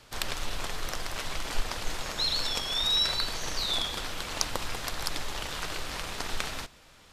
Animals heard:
Black-throated Green Warbler, Eastern Wood pewee, Red-winged Blackbird